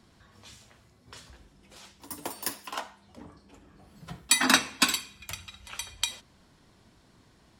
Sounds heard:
cutlery dishes, footsteps